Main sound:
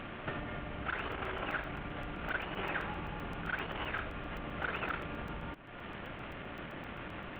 slide rail